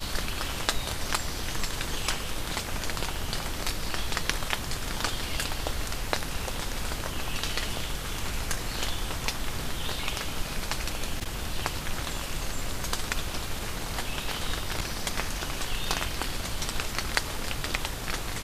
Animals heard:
Black-throated Blue Warbler, Blackburnian Warbler, Ovenbird, Red-eyed Vireo